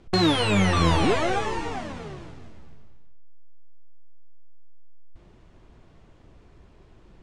Generic unspecific arftificial space sound effect that can be used in games for beaming something
beam, effect, game, jingle, space